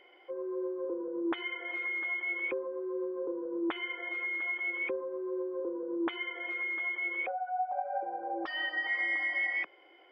Scary Warehouse
A Scary Ware-House Type sound recorded at 101bom.
loud, strings